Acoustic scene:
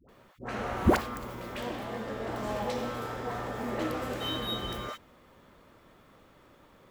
subway station